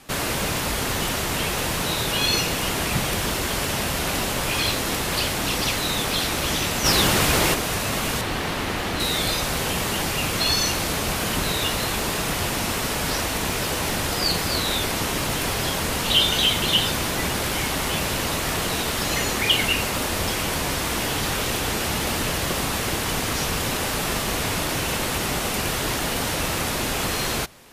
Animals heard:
Common Bulbul, Gray-backed Camaroptera, Pale White-eye